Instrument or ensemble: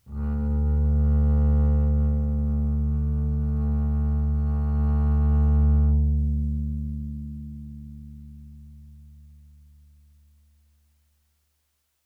contrabass